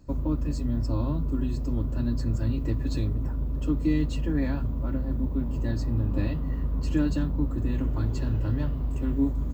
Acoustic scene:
car